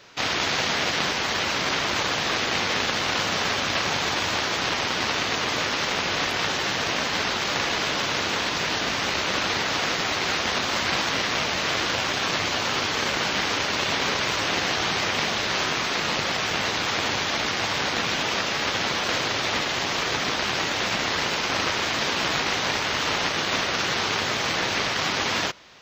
No transmission
A long loopable burst of white noise with some static spikes.